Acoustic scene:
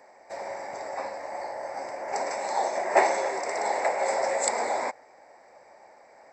bus